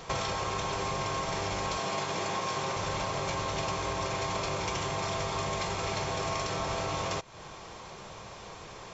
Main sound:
pump